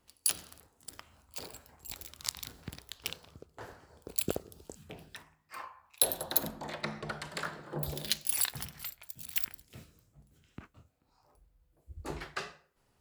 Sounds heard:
door open close, footsteps, keychain